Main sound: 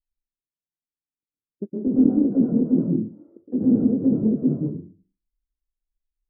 cough